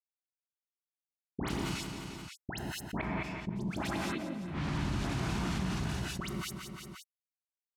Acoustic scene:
cafe